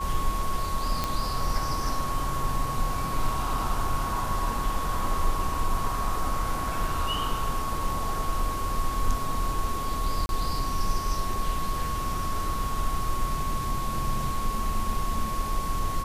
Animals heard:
Northern Parula, Swainson's Thrush